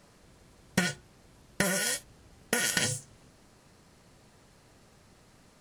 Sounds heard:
fart